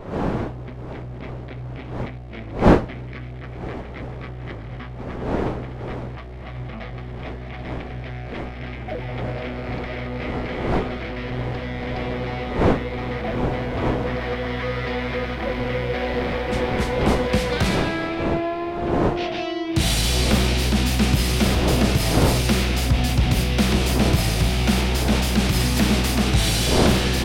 Chiptuned ROck Music
Trailer music for a school project